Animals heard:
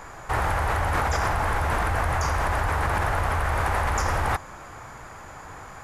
Hooded Warbler